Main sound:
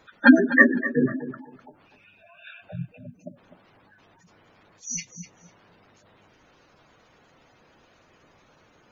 cough